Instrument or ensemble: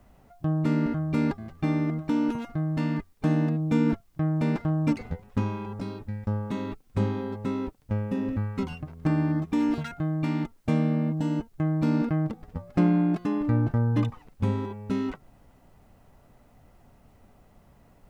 acoustic guitar